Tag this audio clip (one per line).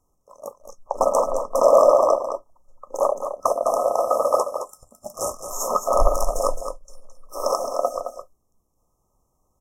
aip09
food
ice
straw
water